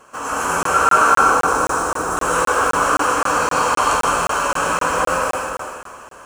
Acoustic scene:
subway station